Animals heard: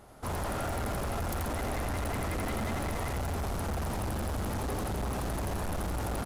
Canada Goose, White-breasted Nuthatch